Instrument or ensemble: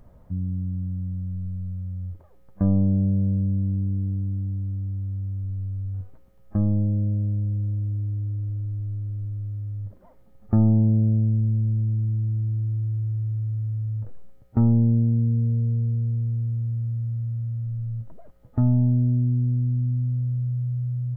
electric guitar